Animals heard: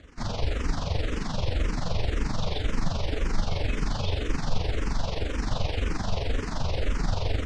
Red-eyed Vireo